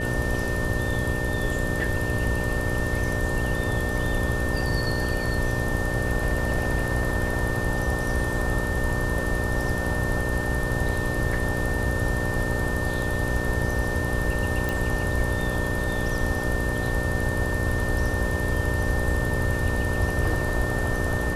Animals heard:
American Robin, Blue Jay, Eastern Kingbird, Gray Catbird, Red-winged Blackbird